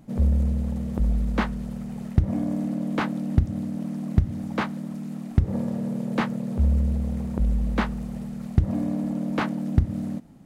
Another relaxing lofi beat to study to.
drum, garbage, percussion-loop